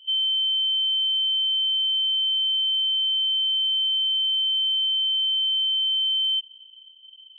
Ear Ringing Sound what you get if you are damaging your ear or just heard a loud sound or strong explosion. consistent monotone. made using software.